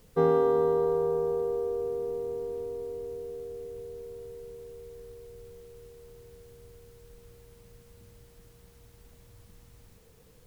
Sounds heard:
strum, guitar, plucked string instrument, musical instrument, music